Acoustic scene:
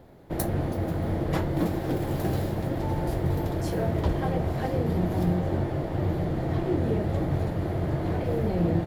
elevator